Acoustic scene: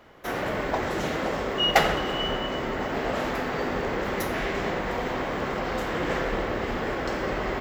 subway station